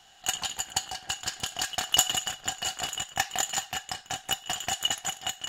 Ice Cubes Glass Shake 03
Ice cubes being shaken in a glass
glass, ice-cubes, restaurant, shake